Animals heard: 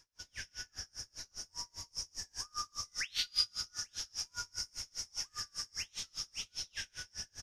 Dusky-throated Antshrike, Screaming Piha, White-throated Toucan